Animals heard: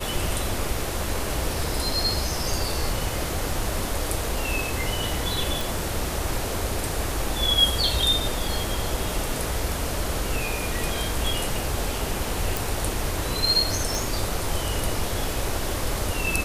Hermit Thrush, Orange-crowned Warbler